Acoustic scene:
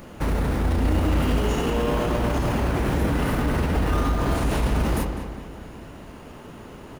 subway station